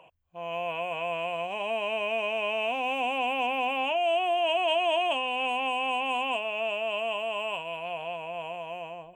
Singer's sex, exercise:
male, arpeggios